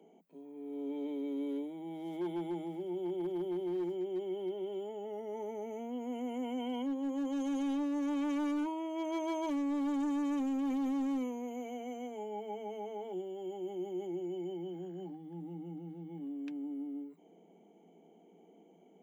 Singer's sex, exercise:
male, scales